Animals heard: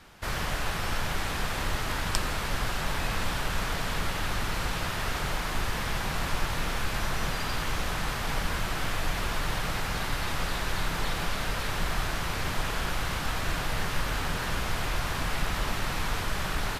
Hermit Thrush, Ovenbird